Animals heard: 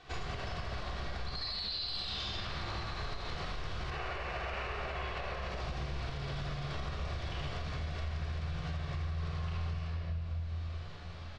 Red-winged Blackbird